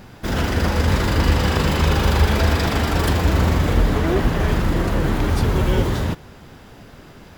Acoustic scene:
residential area